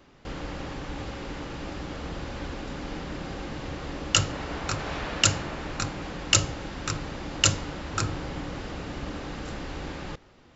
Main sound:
valve